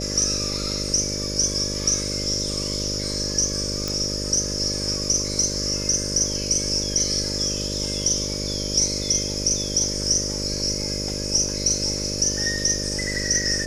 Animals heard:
Black-faced Antthrush, Black-tailed Trogon, Dusky-capped Greenlet, Hauxwell's Thrush, Long-billed Woodcreeper, Long-winged Antwren, Wing-barred Piprites